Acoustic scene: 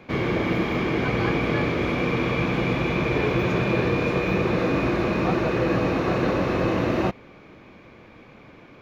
subway